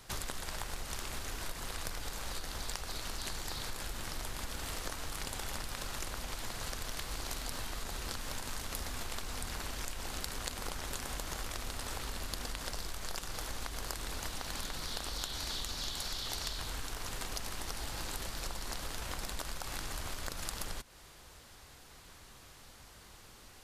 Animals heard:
Ovenbird